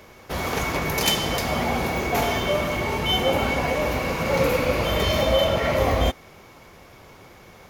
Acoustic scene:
subway station